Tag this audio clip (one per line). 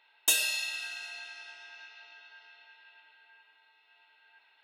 cymbal
velocity
1-shot